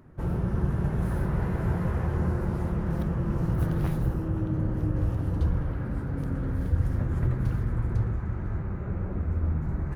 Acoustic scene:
bus